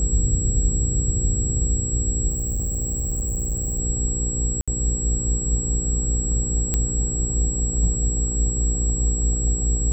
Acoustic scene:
car